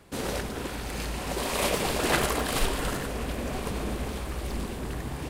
Dubrovnik Rocky Beach Sea by the Wall 02
Recorded at the beach of the City Wall of Dubrovnik, Croatia
Adriatic, Beach, Croatia, Dubrovnik, Ocean, Rocks, Sea, Splash, Summer, Wall, Water, Waves